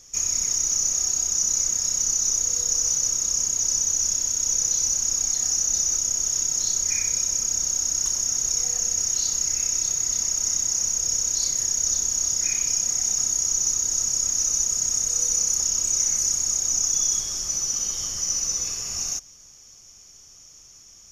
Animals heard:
Black-faced Antthrush, Black-spotted Bare-eye, Gray-fronted Dove, Great Antshrike, unidentified bird